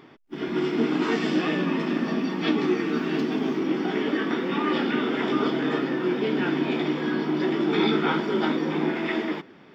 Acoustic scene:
park